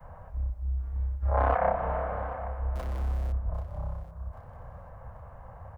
deep growl 4
Tweaked a preset and ended up with some of these. Might be useful to someone.
2 OSCs with some ring modulation ,distortion and reverb.
alien, fx, horror, robot, sci-fi, synth